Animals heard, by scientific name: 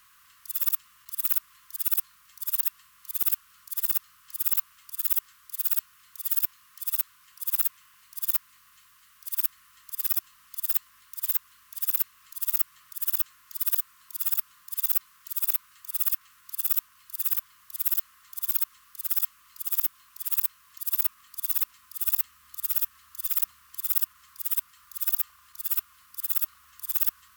Platycleis albopunctata